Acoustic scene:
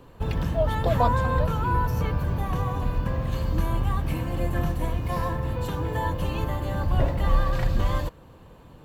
car